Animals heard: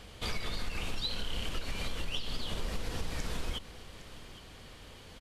Apapane, Hawaii Elepaio